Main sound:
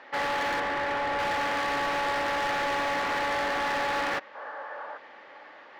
fan